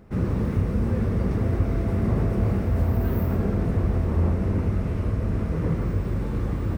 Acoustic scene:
subway